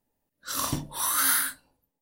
disgusting troat sound
the sound of a sick troat trying to expulse something
flu, ill